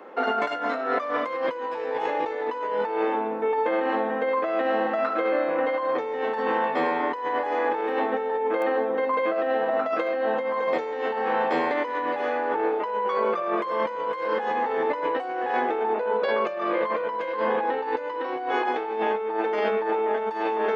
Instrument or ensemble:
solo piano